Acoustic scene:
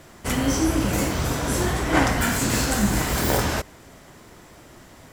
restaurant